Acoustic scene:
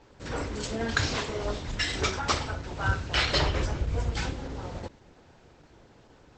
restaurant